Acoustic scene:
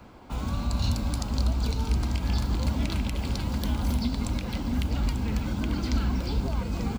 park